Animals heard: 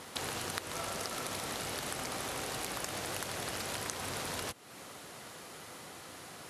Canada Goose